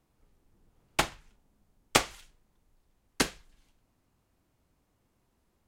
I needed a sound to combine with broken glass for a video showing a rioter breaking a police windscreen with a stick. I did this by breaking a plastic plant pot on a pile of newspapers with a broom handle.
Recorded using the FiRe app on my ipod touch 3g using a blue mikey microphone
Just interesting to know!